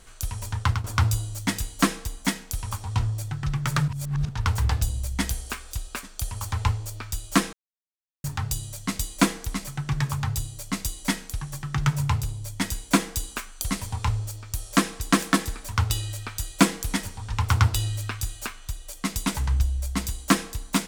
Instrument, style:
drum kit, latin